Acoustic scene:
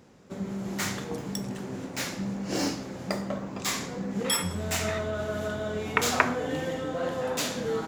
restaurant